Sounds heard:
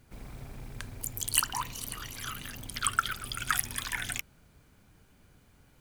liquid